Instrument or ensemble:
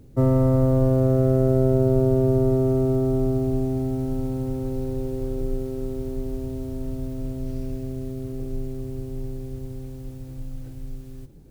grand piano